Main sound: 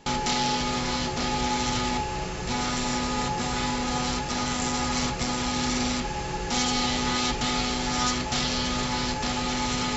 slide rail